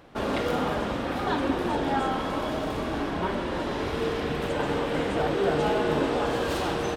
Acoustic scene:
crowded indoor